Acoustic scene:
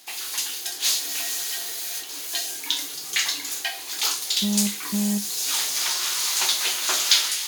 restroom